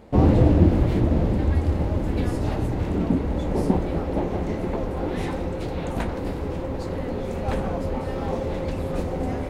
The tram stops and starts again, some people are talking. There is a curve and a lot of noise from the tracks.